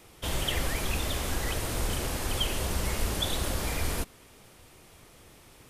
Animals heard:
Black-headed Grosbeak